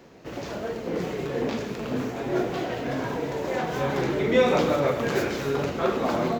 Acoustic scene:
crowded indoor